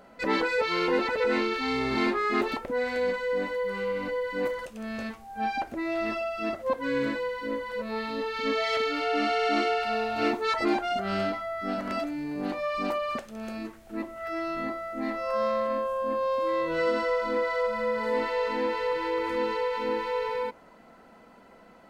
Accordion-music-clean
A melancholy short piece of accordion music.